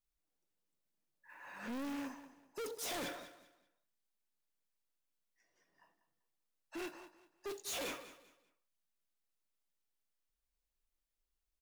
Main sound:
sneeze